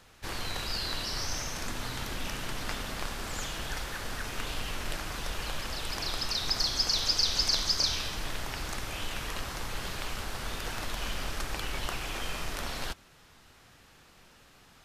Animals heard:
American Robin, Black-throated Blue Warbler, Ovenbird, Red-eyed Vireo